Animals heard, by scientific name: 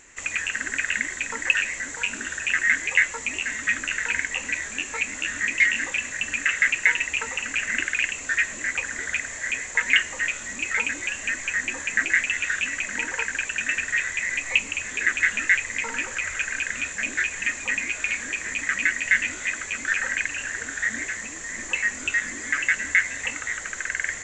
Boana bischoffi, Boana faber, Leptodactylus latrans, Sphaenorhynchus surdus